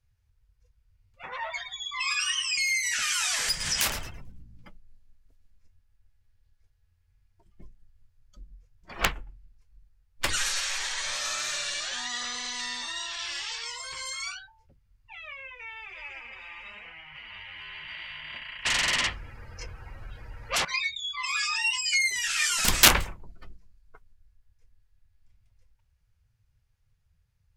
creaky wooden door and handle w clock-loud
Recordings of the epic creaking sounds from my office door (and a variety of other sounds it can make). Great effects here for classic horror ambience or just foley for an old house.
This is a old-fashioned six-panel wooden door with a metal handle (not a knob). I installed it in about 2008 or so, and have never oiled the hinge, so it's got a pretty wicked creak now in 2013. I plan to put some WD-40 on it after this, but I wanted to record it first. The door handle has also gotten pretty cranky in the last couple of months, so it makes some pretty interesting sounds, too.
This recording has the sound of my office clock ticking in the background (forgot to turn it off). And the mic gain is set pretty high -- which is great for the creaking sounds, but clips on the door closing thumps.
Includes operating and rattling the door handle, several open and close cycles at different speeds, with or without actually closing the door.
click, clock, creak, door, handle, hinge, hinges, horror, latch, lock, mechanical, rattle, thump, tick, wooden-door